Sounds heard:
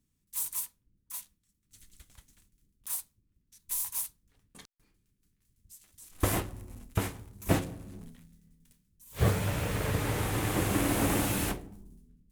fire